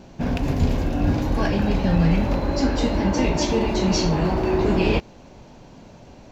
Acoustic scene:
bus